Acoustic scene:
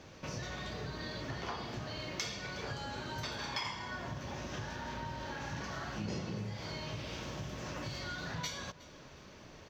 crowded indoor